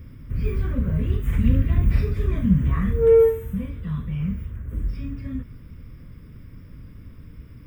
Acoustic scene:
bus